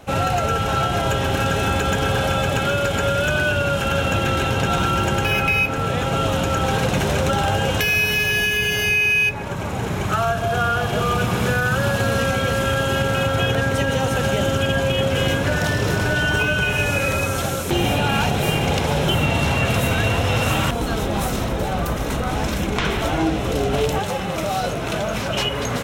India Streets NewDelhi City (Traffic, Tuktuks, Honking, Hawkers, Muezzin, Construction Works)
India, Streets Of New Delhi. You hear the usual traffic jam with honking cars, buses, tuktuks, lots of voices, hawkers offering their products to pedestrians and the usual chaos.
Hawkers, People, City, Public, Engine, Pedestrians, Passing, Muezzin, Transport, Road, indistinguishable-voices, Construction-Works, Traffic, Travel, Honking, NewDelhi, Transportation, India, Street, outdoor, Streets, Cars